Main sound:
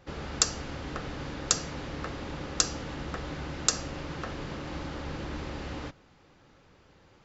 valve